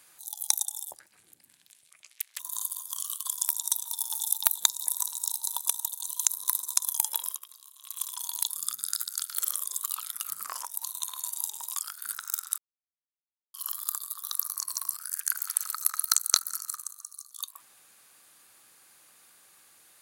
Crackling Chewinggum in a mouth of a child. More pouring out of the paperbag into the mouth at the middle of recording with chewing. Different mouth formants.
Without compression.
Only cut low end at about 500Hz to take away a little bit of breathing and denoised some backgroundnoise for more direct sound.